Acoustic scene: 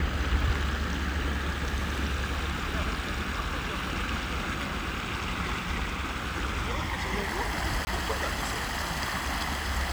park